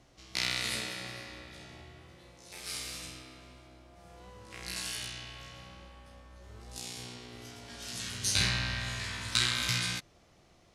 cauliflower sitar loop1
Cauliflower-samples were looped and passed through comb-filters in Max/MSP (see also Karplus-Strong), resulting in a sitar-like loop.
comb, loops, processed, sitar, vegetable